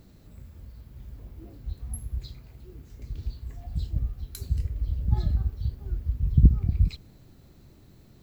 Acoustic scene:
park